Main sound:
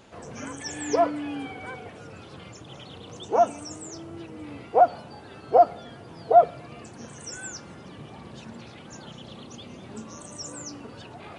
cow moo